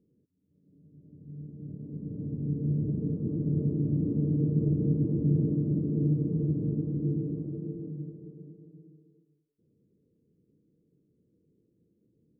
Passing Ship
Pad sound, reminiscent of a passing space ship from a sci-fi movie.